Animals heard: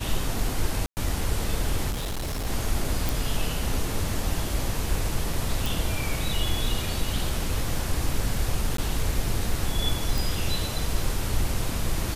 Hermit Thrush, Red-eyed Vireo